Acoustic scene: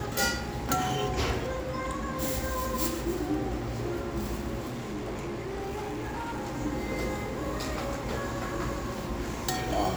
restaurant